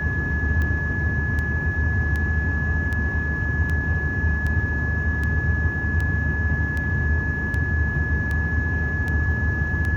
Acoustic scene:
car